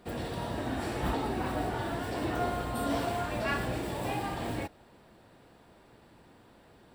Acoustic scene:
restaurant